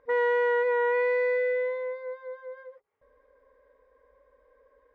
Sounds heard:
wind instrument and woodwind instrument, musical instrument, music